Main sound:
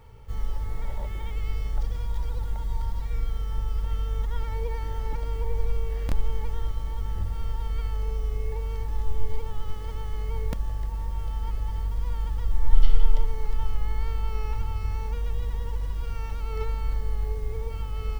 mosquito